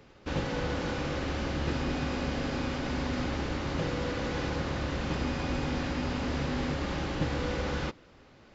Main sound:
slide rail